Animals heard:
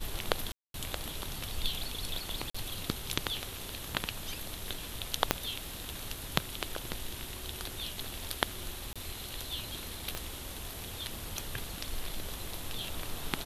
Hawaii Amakihi